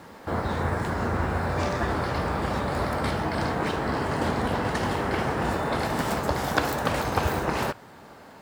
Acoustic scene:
residential area